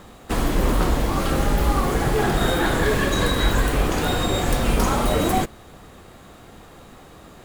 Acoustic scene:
subway station